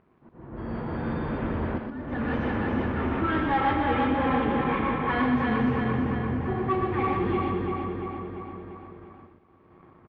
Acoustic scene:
bus